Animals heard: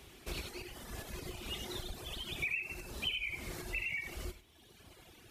American Robin, Red-eyed Vireo, Wood Thrush